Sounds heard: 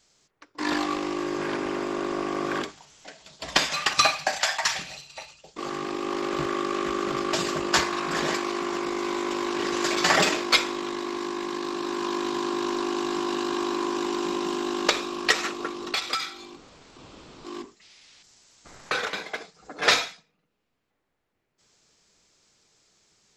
coffee machine, cutlery dishes, running water